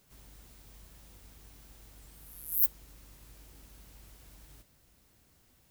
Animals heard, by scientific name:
Poecilimon hoelzeli